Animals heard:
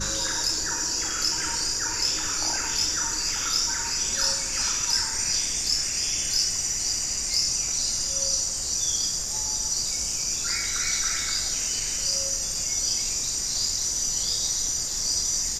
Buff-breasted Wren, Buff-throated Saltator, Hauxwell's Thrush, Screaming Piha, Solitary Black Cacique, Thrush-like Wren